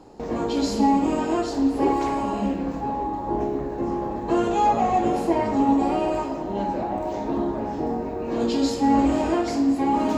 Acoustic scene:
cafe